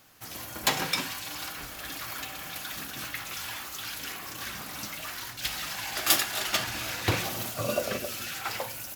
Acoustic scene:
kitchen